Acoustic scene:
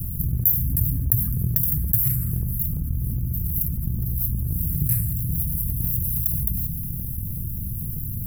restaurant